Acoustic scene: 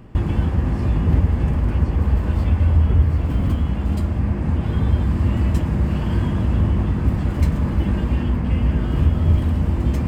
bus